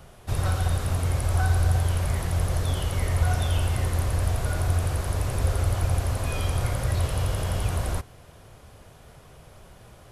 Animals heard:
Blue Jay, Canada Goose, Northern Cardinal